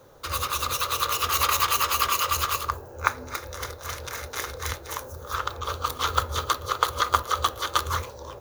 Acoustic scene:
restroom